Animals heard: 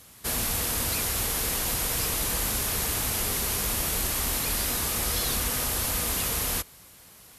Hawaii Amakihi, House Finch